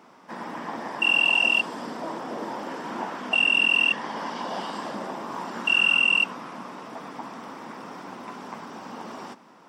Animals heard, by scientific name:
Oecanthus pellucens